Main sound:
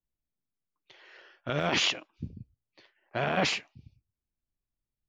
sneeze